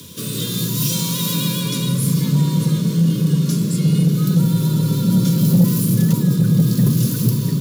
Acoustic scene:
car